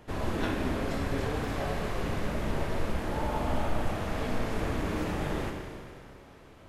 Ship Horn
an impressive horn of a giant cruiser ship in the harbour of Hamburg